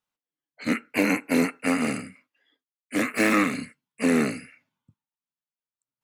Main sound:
throat clearing